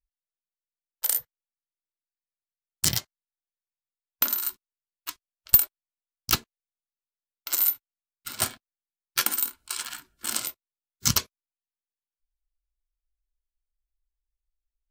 Münzen - Münze legen und aufheben, Steinboden
Putting down a coin onto a stone floor, picking up a coin from a stone floor
putting-down, picking-up, coin, field-recording, floor